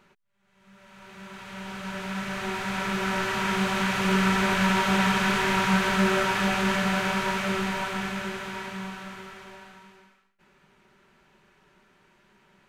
Quitting Time
Airypad sound, almost like a high powered whistle.
breath, dark, edison, pad, single-hit